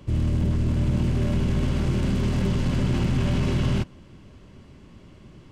"Alone at Night" is a multisampled pad that you can load in your favorite sampler. This sound was created using both natural recordings and granular synthesis to create a deeply textured soundscape. Each file name includes the correct root note to use when imported into a sampler.
synth, multisample, tremolo, pad, strings, ambient, granular, rain